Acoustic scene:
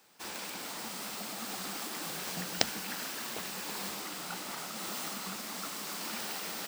park